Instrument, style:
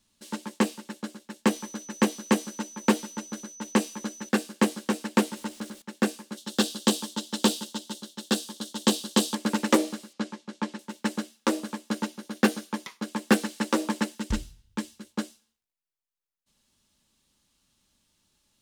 drum kit, rock